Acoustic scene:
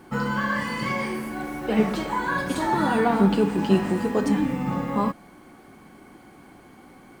cafe